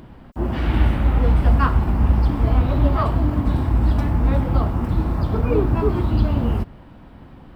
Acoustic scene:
park